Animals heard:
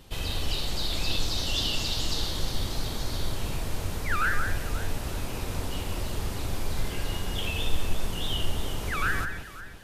Ovenbird, Scarlet Tanager, Veery, Wood Thrush